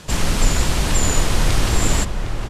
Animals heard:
Brown Creeper, Golden-crowned Kinglet